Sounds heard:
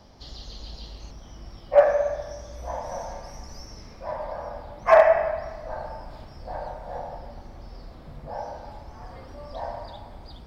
bark, bird vocalization and bird call and bird song, dog, domestic animals and pets, animal, bird, wild animals